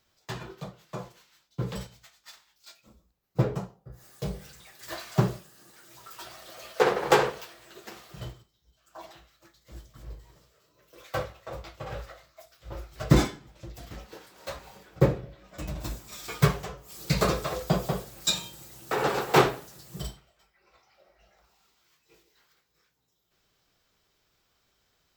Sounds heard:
cutlery dishes, running water